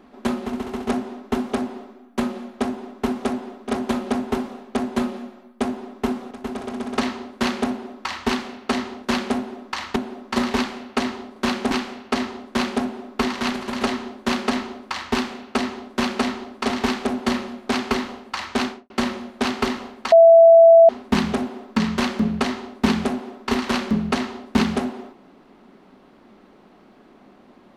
A lot of Taiko drums and shouts arranged into one decent loop.
drums, japan, taiko